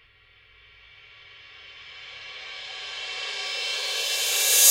Rpeople RevCrash1
Reversed Crash 1
cymbal, reversed-crash, rpeople